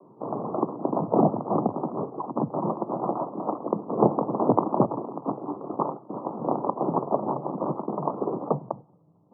Sounds For Earthquakes - Textile
I'm shaking some textile bags. Recorded with Edirol R-1 & Sennheiser ME66.
rattling, suspense, textile, collapsing, shaked, waggle, moving, shake, shaking, rumble, earth, falling, quake, rumbling, stirred, motion, shudder, rattle, paper, earthquake, collapse, noise, movement, stutter